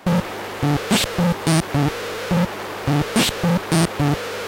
Elek Perc Loop 003 Var8
A synth percussion loop straight from the Mute Synth 2.
Slight tweaks to knobs produced a new variant.
REcorded straight into the laptop mic input.
No effects or post-processing. Simply cut and trimmed in Audacity.